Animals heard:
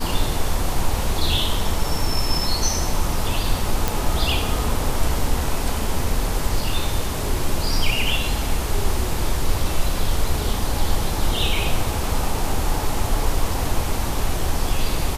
Black-throated Green Warbler, Ovenbird, Red-eyed Vireo